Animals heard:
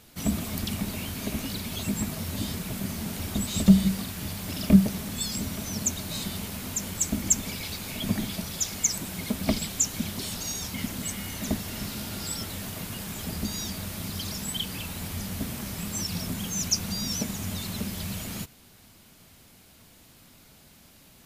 Gray-backed Camaroptera